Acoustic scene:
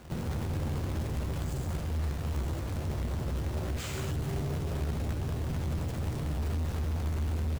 bus